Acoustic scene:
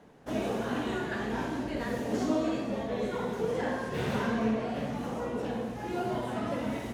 crowded indoor